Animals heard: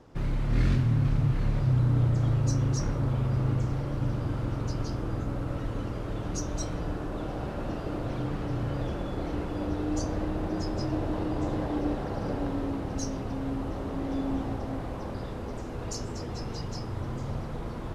Rufous-capped Warbler